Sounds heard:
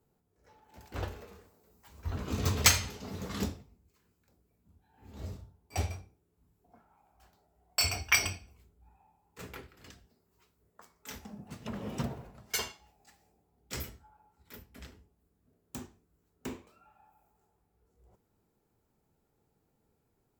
cutlery dishes, light switch